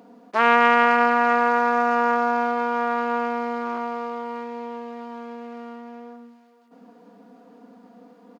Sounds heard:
trumpet, brass instrument, musical instrument, music